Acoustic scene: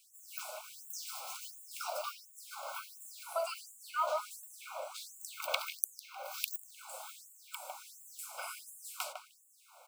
cafe